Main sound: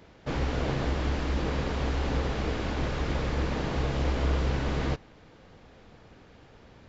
fan